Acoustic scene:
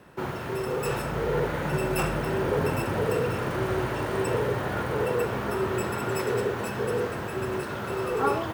residential area